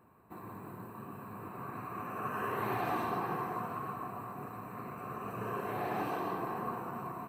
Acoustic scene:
street